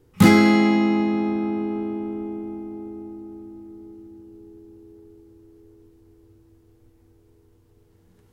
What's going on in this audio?
The next series of acoustic guitar chords recorded with B1 mic through UB802 mixer no processing into cool edit 96. File name indicates chord played.
a, acoustic, chord, flat, guitar